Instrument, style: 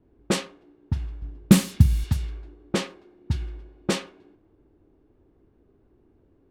drum kit, rock